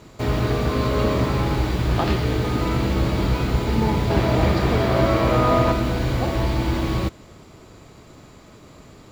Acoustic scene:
cafe